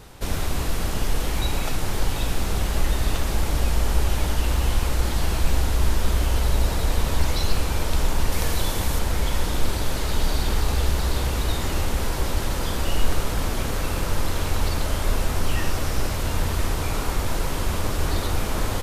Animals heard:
Ovenbird, Red-eyed Vireo, Winter Wren